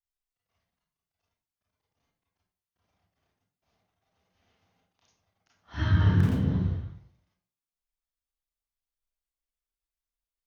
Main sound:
sigh